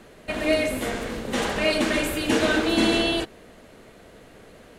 female voice selling lottery tickets in Sierpes St, Seville. Recorded with Olympus LS10, with internal mics. This sound was registered during the filming of the documentary entitled 'El caracol y el laberinto' (The Snail and the labyrinth), directed by Wilson Osorio for Minimal Films